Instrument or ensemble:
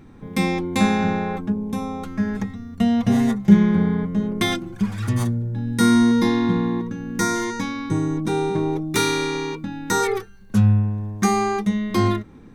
acoustic guitar